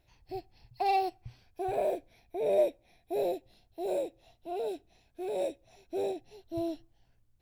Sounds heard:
speech, human voice